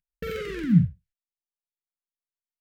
Similar to "Attack Zound-01" but lower in pitch. This sound was created using the Waldorf Attack VSTi within Cubase SX.